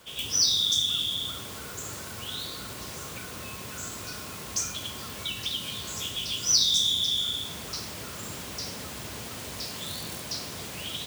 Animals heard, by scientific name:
Magicicada tredecim